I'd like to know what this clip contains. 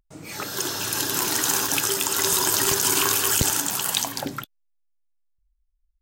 agua llave
water cold fresh
bedroom, water, fresh